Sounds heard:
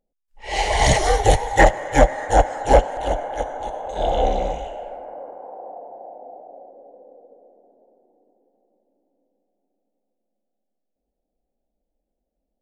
laughter, human voice